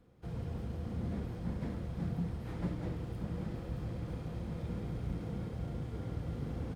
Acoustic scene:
subway